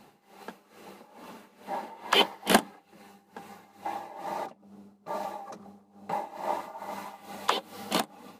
mono recording (iPhone) of a coin counter machine, no coins in.
whir, money